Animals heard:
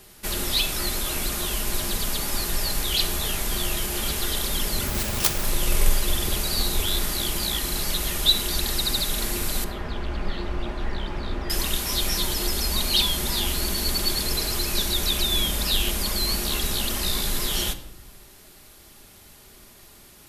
Eurasian Skylark, House Finch